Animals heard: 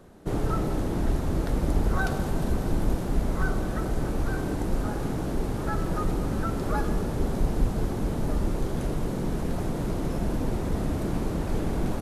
Canada Goose